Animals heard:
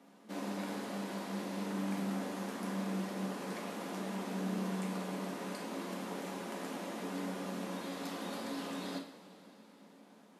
Common Yellowthroat